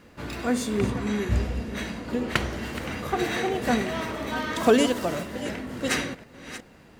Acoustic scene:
restaurant